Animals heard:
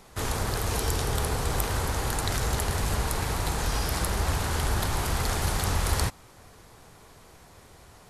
Gray Catbird